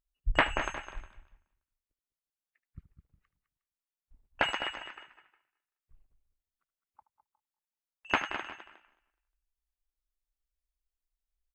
While working with explosions, I had to recreate the elements for throwing a grenade. Well, here it the pin pull. I tossed a large metal bolt on the ground and a large metal chisel with it to create this grenade hitting ground sound effect.